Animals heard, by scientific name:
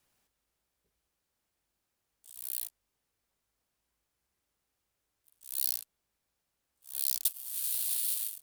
Arcyptera fusca